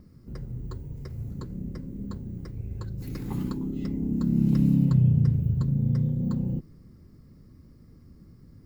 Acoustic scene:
car